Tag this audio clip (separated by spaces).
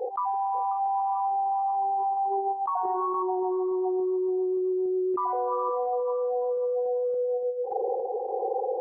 ambient bell chill chords fun hip-hop keys loop progression summer synth trap tyler tyler-the-creator